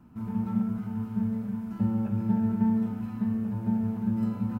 Tremolo pattern in key of E on nylon string guitar (Yamaha C-40).
classical, fingerstyle, nylon